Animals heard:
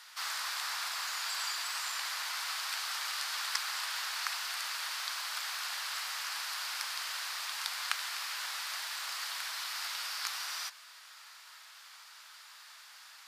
Black-throated Green Warbler, Blackburnian Warbler, Ovenbird